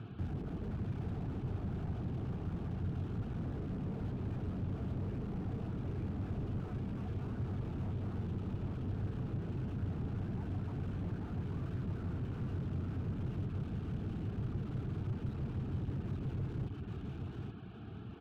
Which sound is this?
brisk wayside at harbor in Hamburg at the Elbe.
Wegesrand in Hamburg, Övelgönne an der Elbe